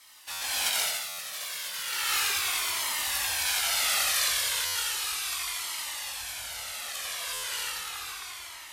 [003] On a path
date: 2011, 30th Dec.
time: 10:45 AM
gear: Zoom H4 + Rycote MINI Windjammer
place: Castellammare del Golfo (Trapani)
description: Environmental Recording of the sea by a small road next to the Castle.
Castellammare-del-golfo, leaves-rustling, nature, sea, Trapani, waves